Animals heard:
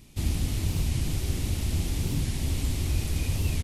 Tufted Titmouse